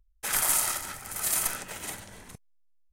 'Listen for the smallest differences possible to perceive.' Pauline Oliveros' dictum is a process of undisciplining the ear. To decolonize the ear, as it were. expand the category of what constitutes 'music' beyond the sphere of the nominally 'musical.' politicize the ear and the field the ear resides in, situate listening as an historical achievement, think the 'field' of 'field recording' as a hierarchically structured space of domination and exploitation. and yet. and yet, here, we can here the openings to other possible worlds. electronic music is speculative acoustics: re-route narratives that bind music to one particular harmonic and melodic order outside and beyond itself.
Tiny Ass Pebbles. There is a small field of extremely small pebbles behind the stage in the Porter Quad at UCSC. This recording was made by playing with this field. It almost sounds granular. Tascam dr100, omnidirectional mode.
sampling, ambience